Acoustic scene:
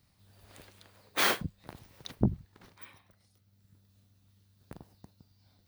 park